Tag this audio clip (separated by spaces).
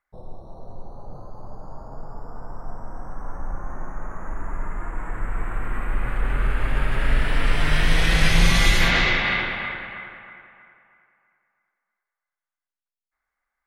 impact sound-effekt delay uplift sweep reversed FX